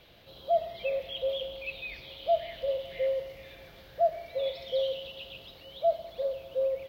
Käki kukkuu, erikoinen / Cuckoo, distant, unusual cuckooing in the forest, sometimes hoarse, mostly three-part cuckooing, small birds in the bg (Cuculus canorus)
Käki kukkuu kauempana epätyypillisesti. Kolmitavuinen, välillä käheä kukunta, myös tavallista kukuntaa, kesä. Taustalla muita lintuja. (Cuculus canorus)
Paikka/Place: Suomi / Finland / Parikkala, Uukuniemi
Aika/Date: 09.06.1998
Linnut, Soundfx, Luonto, Birds, Cuckooing, Cuckoo, Nature, Animals, Finnish-Broadcasting-Company, Tehosteet, Summer, Forest, Yle, Lintu, Finland, Kukkuminen, Field-Recording, Kukkua, Yleisradio, Suomi